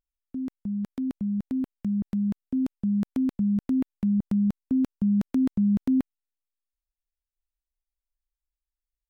I generate a sound F# 2 seconds. Then I created several silences in the track to the rhythms and sounds different (change the pitch of the sound). And I finally slowed down the tempo and accelerated speed. I selected it and I have made repeated 2 times.
pitch, speed, tempo